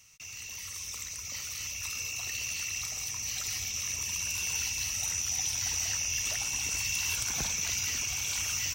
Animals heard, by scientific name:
Pterophylla camellifolia